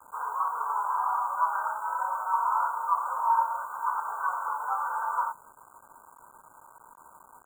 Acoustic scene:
cafe